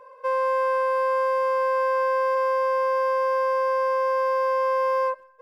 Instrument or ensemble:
bassoon